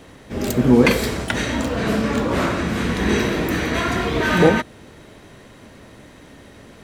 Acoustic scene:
restaurant